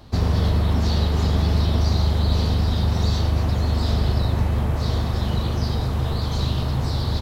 POLICE COPTER L - R BIRDIES IN BG
The same Eurocopter police helicopter going from left to right. There are some birds in the background, and a bit of traffic background.
helicopter, overhead, police